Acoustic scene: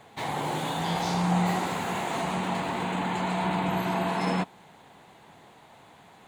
elevator